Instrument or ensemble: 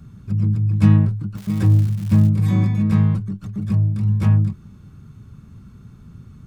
acoustic guitar